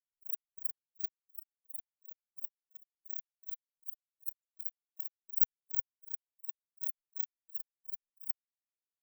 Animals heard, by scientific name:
Chorthippus jacobsi